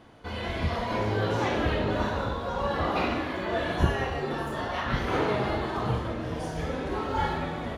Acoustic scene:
crowded indoor